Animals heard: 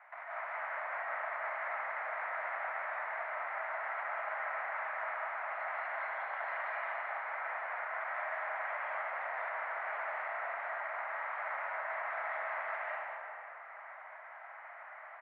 Hawaii Amakihi, House Finch